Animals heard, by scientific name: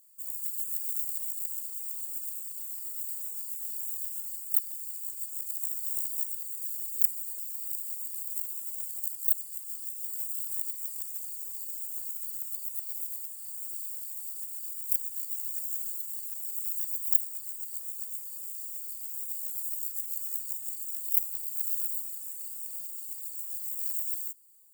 Pholidoptera femorata